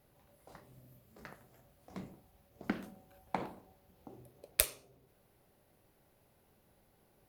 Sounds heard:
footsteps, light switch